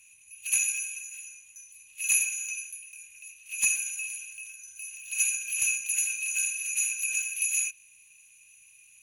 Sleigh Bells 154BPM
Sleigh Bells recorded at "Sleigh Ride" tempo.
Mono
Six 4/4 bars of downbeats. Then Sixteen 4/4 bars of quarter notes. Finally Four 4/4 bars of shake and decay.